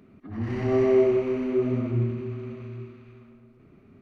Created entirely in cool edit in response to friendly dragon post using my voice a cat and some processing.
animal, cat, dragon, processed, voice